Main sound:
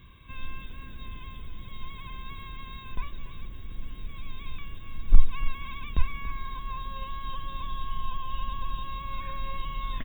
mosquito